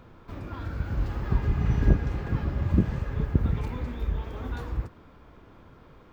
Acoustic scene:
residential area